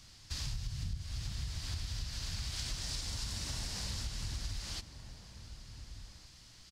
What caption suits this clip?
Seaside Mono
Raw recording of the seaside. Edited with Audacity.
Beach, Field-Recording, Sea, Waves, Water, Seaside, Ocean